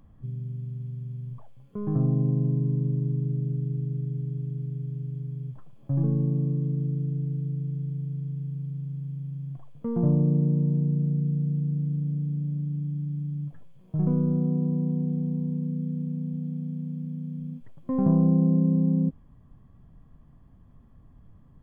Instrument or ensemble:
electric guitar